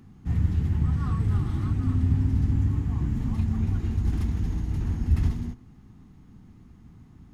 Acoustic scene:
bus